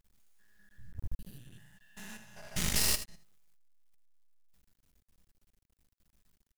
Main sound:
sneeze